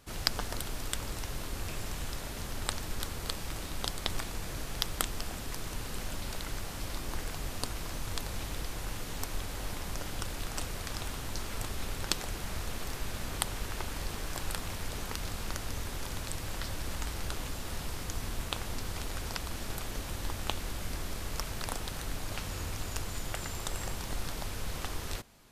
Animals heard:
Golden-crowned Kinglet